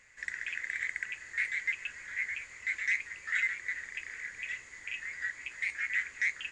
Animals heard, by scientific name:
Boana bischoffi, Sphaenorhynchus surdus